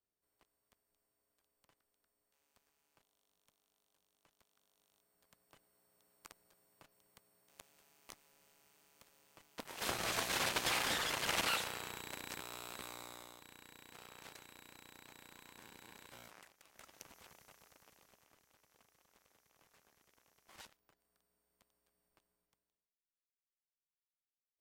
Iphone 7 Electrical sounds
Iphone 7 electromagnetic sounds
LOM Elektrosluch 3+ EM mic
coil, electromagnetic, pick-up, unprocessed, electrical, noise, appliance